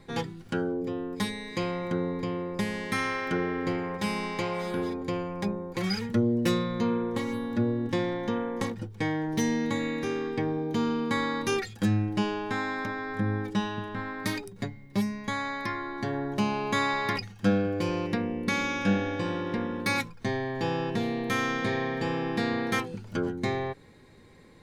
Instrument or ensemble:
acoustic guitar